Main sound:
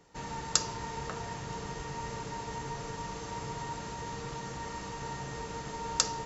valve